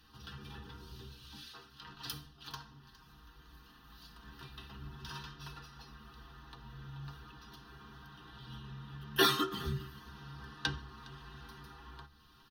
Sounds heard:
window open close